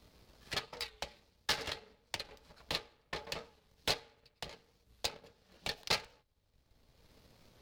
Walking up and down aluminum ladder. Recorded on EVO 4G LTE phone.